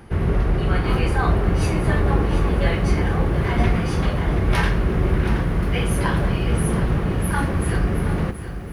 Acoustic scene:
subway